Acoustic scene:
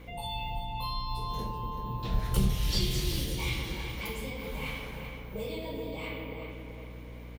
elevator